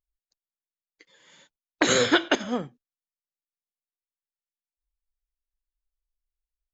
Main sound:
cough